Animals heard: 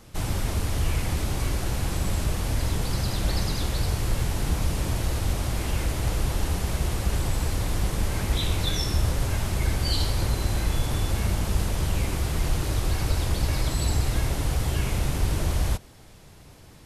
Black-capped Chickadee, Common Yellowthroat, Gray Catbird, White-breasted Nuthatch